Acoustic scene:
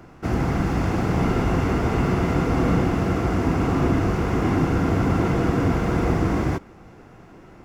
subway